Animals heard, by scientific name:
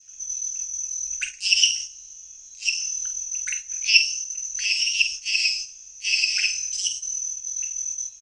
Dendropsophus minutus, Leptodactylus podicipinus